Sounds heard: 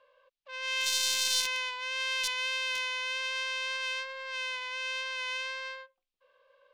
trumpet, brass instrument, musical instrument, music